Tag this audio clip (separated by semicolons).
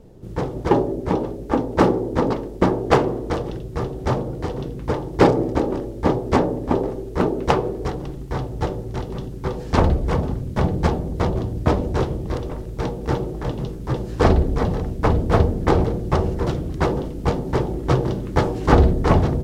drum; experimental; rythms